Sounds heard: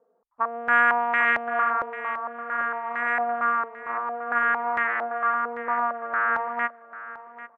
trumpet, brass instrument, musical instrument, music